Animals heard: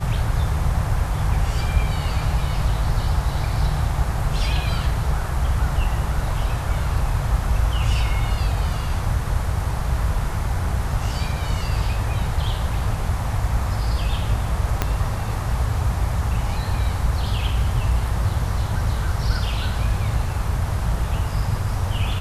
American Crow, Gray Catbird, Red-eyed Vireo